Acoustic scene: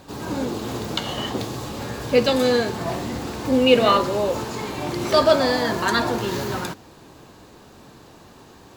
restaurant